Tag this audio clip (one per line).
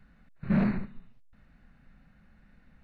baseball
play
swing
swinging